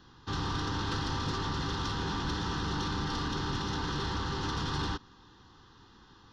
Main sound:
pump